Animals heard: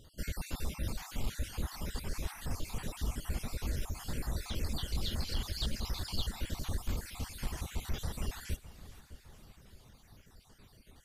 Black-throated Green Warbler, Hermit Thrush, Ovenbird, Yellow-bellied Flycatcher